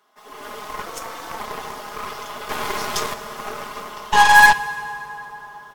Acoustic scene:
subway